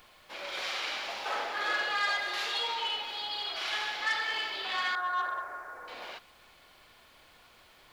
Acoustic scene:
cafe